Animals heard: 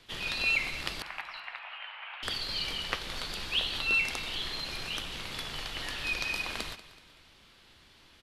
Iiwi